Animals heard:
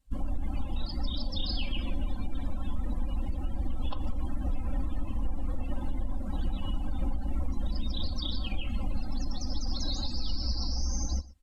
Black-throated Blue Warbler, Chestnut-sided Warbler, Mourning Warbler